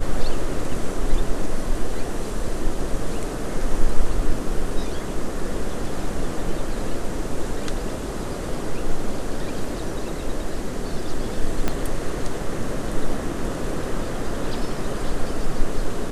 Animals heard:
Hawaii Amakihi